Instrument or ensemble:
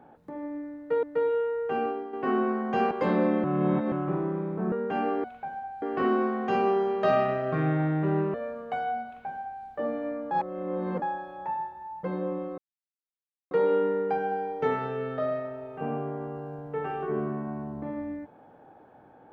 solo piano